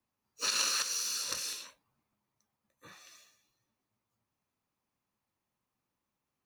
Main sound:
sniff